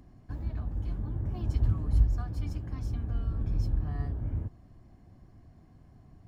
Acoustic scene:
car